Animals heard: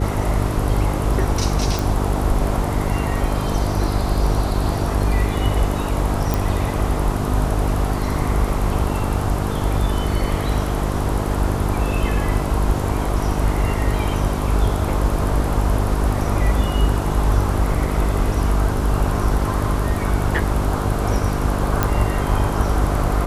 Eastern Kingbird, Gray Catbird, Wood Thrush